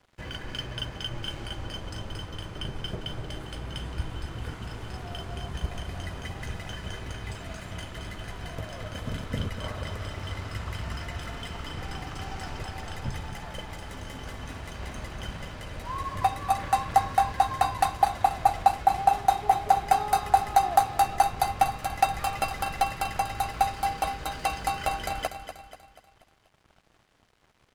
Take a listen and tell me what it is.
Panelaço Fora Bolsonaro no centro de Belo Horizonte 29/03/20
Against Bolsonaro, people bang pans and scream at the windows of their apartments at night in downtown Belo Horizonte.
13th Day of protests in face of the crisis triggered by the Brazilian president after his actions while COVID-19 spreads across the country.
Recorded on a Zoom H5 Recorder.
antifa, corona, covid19, fora-bolsonaro, pans, protest